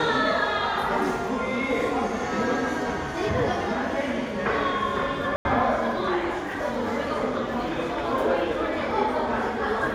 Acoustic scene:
crowded indoor